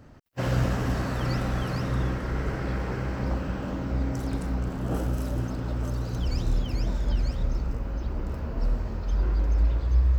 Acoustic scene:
street